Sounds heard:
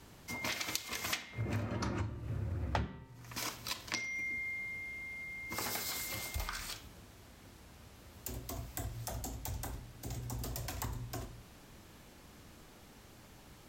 keyboard typing, phone ringing, wardrobe drawer open close